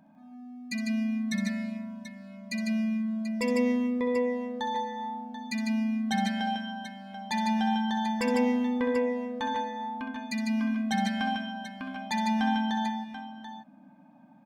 Rainy Day (Loop)
Why are the clouds crying? We shall never know.
A short 8-bit music loop made in Bosca Ceoil.
music, free, rainy-day, cool, outside, loop, bit, best, bosca, rainy, rain, nice, a, amazing, great, pixel, domain, day, royalty, ceoil, good, loopable, 8, public